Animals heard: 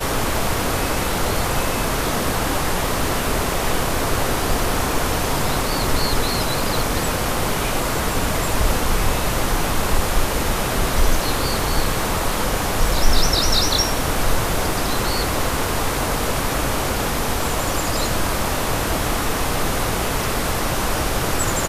MacGillivray's Warbler, Mountain Chickadee, Red-breasted Nuthatch